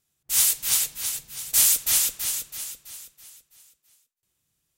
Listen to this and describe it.
Air Hose Delayed
hose, air, delay